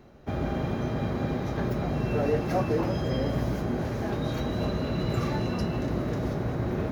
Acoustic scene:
subway